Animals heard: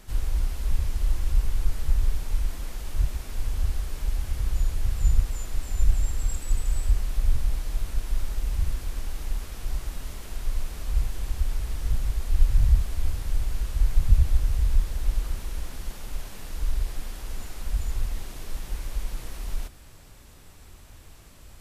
Golden-crowned Kinglet